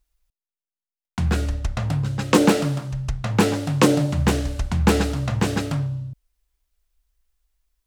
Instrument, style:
drum kit, pop